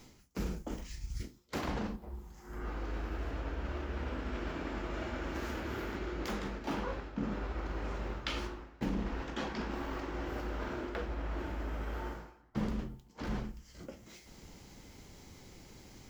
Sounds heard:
footsteps, window open close